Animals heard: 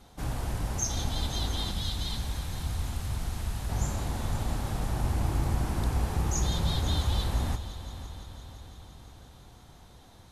Black-capped Chickadee